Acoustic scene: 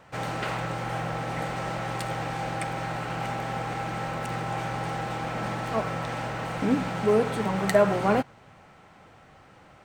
cafe